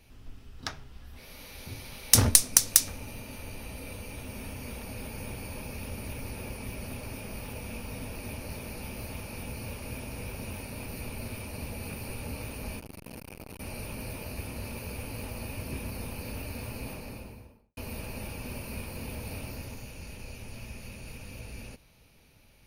Igniting the strongest gas burner on my range, recording the flames at various strengths